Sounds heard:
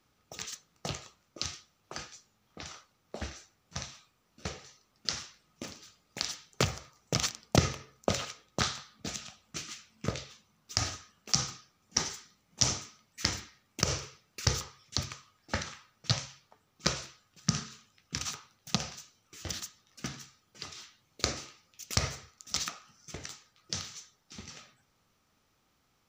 footsteps